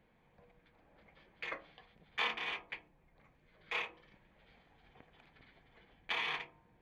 Sail boat Boom squeaking (contact mic)
Boom of a sail boat squeaking during navigation, recorded with a contact microphone.
Mono, contact mic (JrF)
boat, boom, contact-mic, field-recording, navigation, sail-boat, sailing, sea, squeaking